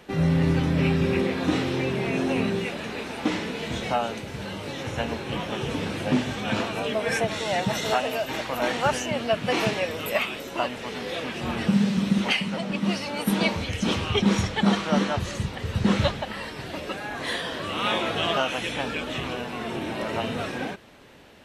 day of strzalkowo sound trest before key performance270610
27.06.2010: the Day of Strzalkowo village (village in Wielkopolska region in Poland). I was there because I conduct the ethnographic-journalist research about cultural activity for Ministerstwo Kultury i Dziedzictwa Narodowego (Polish Ministry of Culture and National Heritage). the Day of Strzalkowo is an annual fair but this year it was connected with two anniversaries (anniv. of local collective bank and local self-government).
the sound test before the key performance of famous Polish singer Maryla Rodowicz.